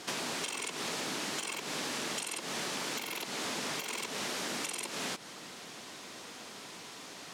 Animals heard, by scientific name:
Pachytrachis gracilis